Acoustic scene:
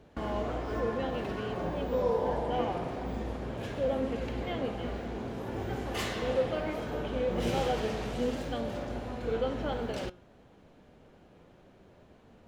crowded indoor